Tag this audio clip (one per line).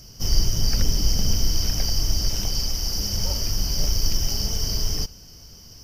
field-recording
nature
night
roar
red-deer
donana
call
mammal
ambiance
male
voice
rut